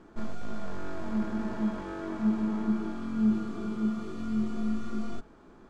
Made in Reaktor 5.
idm, atmospheric, noise